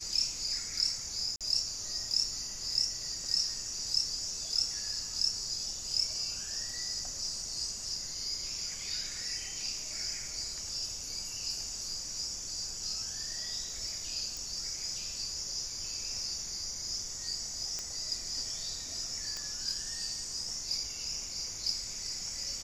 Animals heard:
Black-faced Antthrush, Black-faced Cotinga, Buff-breasted Wren, Forest Elaenia